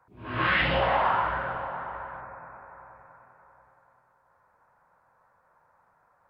choral breath
chorus processed and remixed